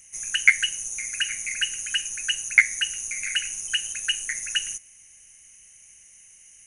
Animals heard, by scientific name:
Leptodactylus podicipinus, Pithecopus azureus